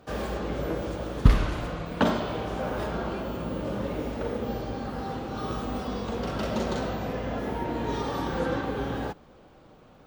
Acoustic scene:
cafe